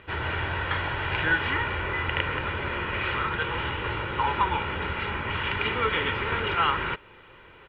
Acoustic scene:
street